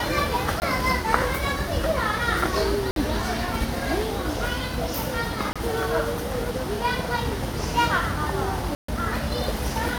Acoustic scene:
park